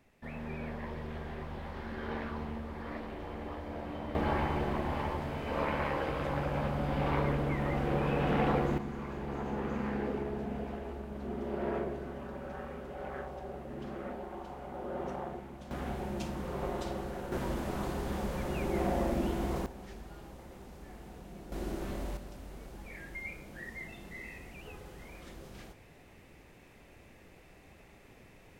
A blackbird sings and a helicopter passes around five o'clock p.m. on the sixteenth of June 2007 in Amsterdam. Recorded with an Edirol cs-15 mic plugged into an Edirool R09,